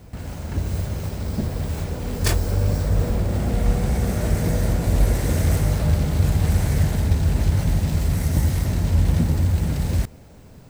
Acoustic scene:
car